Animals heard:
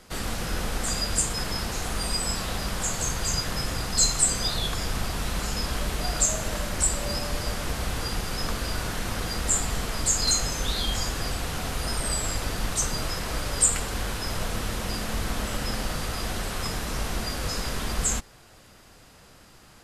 Rufous-capped Warbler